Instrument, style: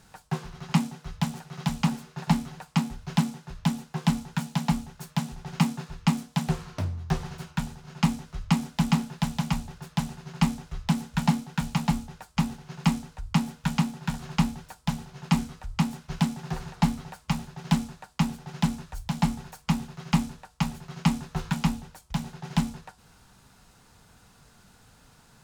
drum kit, neworleans